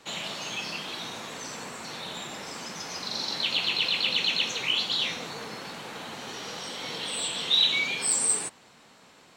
Birdsong hermitage of braid
A recording of birdsong in a secluded area of Edinburgh, Scotland. A heavily wooded area with a burn (stream) running through it. Recorded on an iPhone 5s
birdsong, spring, field-recording, forest, nature, bird